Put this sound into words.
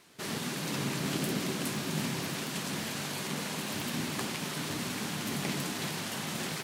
thunder storm mild raining
Thunderstorm with rain in the Netherlands
storm, raining, mild, thunder